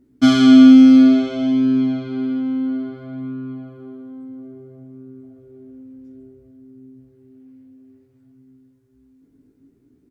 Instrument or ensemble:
harpsichord